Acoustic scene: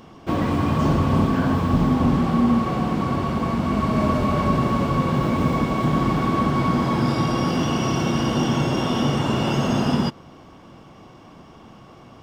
subway station